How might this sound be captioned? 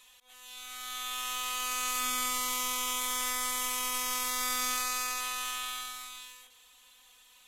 A short recording of an electric toothbrush.